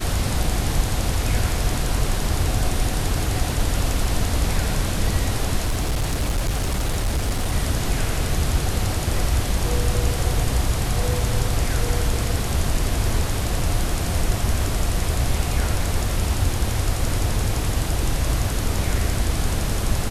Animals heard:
Mourning Dove